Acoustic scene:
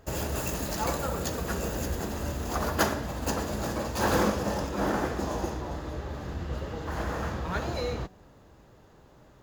residential area